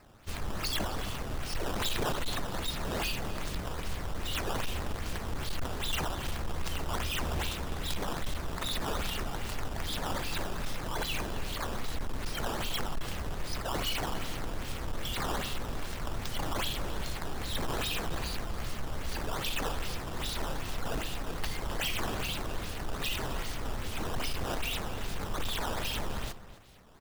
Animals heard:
Black-throated Blue Warbler, Eastern Wood pewee, Red-eyed Vireo